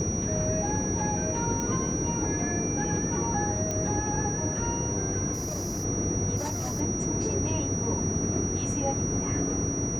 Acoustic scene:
subway